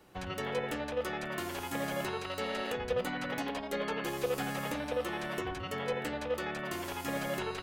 envlving etude 7
glitch, noise, electronic, classic, classical